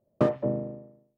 Short discrete error sounds, could be used for game sounds.
blip, menu, button, clicks, bleep, wrong, sfx, click, fail, error